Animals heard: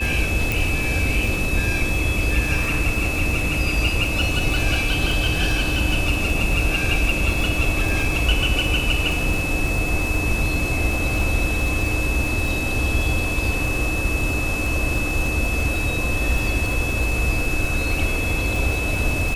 Blue Jay, Great Crested Flycatcher, Northern Flicker